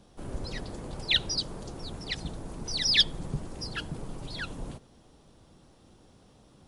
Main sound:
bird chirp